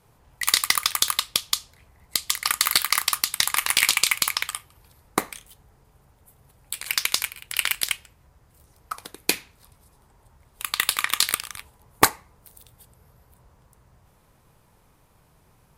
Spray paint can recorded with a the Olympus DS-40.
ambient, atmosphere, outdoor, paint, patio, spray